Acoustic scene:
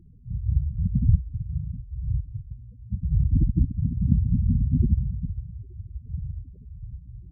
street